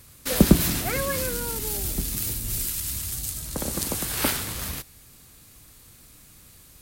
July 4th, sparklers, kids, fireworks
kids, sparklers, july-4